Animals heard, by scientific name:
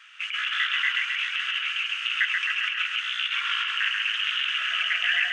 Boana bischoffi, Rhinella icterica, Scinax perereca, Sphaenorhynchus surdus